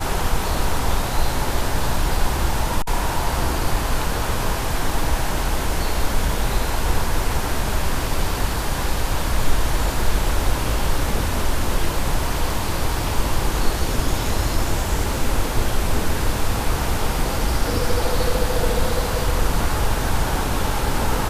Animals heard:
Blackburnian Warbler, Eastern Wood pewee, Pine Warbler